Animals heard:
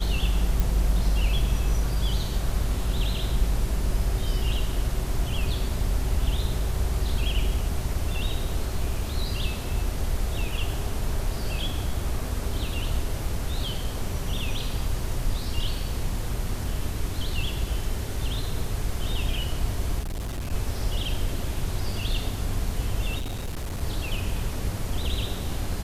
Black-throated Green Warbler, Red-eyed Vireo